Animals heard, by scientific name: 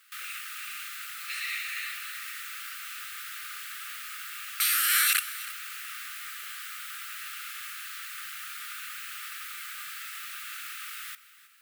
Poecilimon sanctipauli